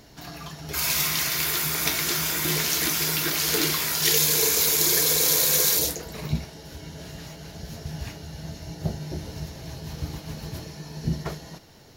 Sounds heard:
running water, toilet flushing